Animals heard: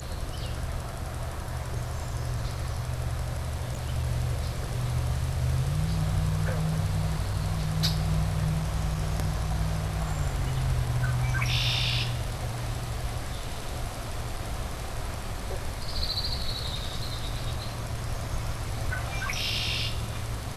Red-winged Blackbird